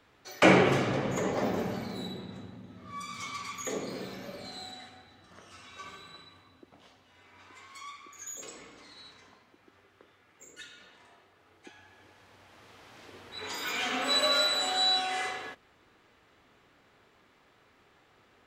CREAKY STAIRWELL DOOR
Sound of creaky stairwell gate opening and slamming closed. Recorded on a Marantz PMD661 with a shotgun mic.